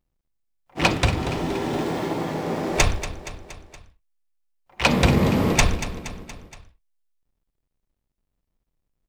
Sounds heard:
sliding door, door, domestic sounds and home sounds